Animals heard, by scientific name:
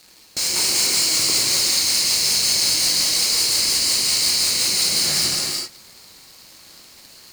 Cicada orni